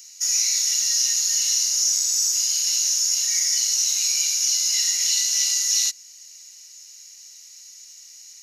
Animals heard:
Black-faced Antthrush, Hauxwell's Thrush, Rufous-fronted Antthrush